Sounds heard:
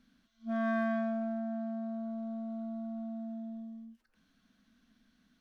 wind instrument and woodwind instrument, musical instrument, music